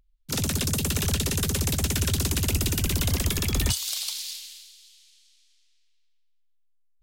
Future Machinegun
A synthesized sound that can be used for a future/alien weapon, with final
overheating included.
shot, snails, weird, sci-fi, digital, weapon, future, strange, laser, gun, sound-design, alien, abstract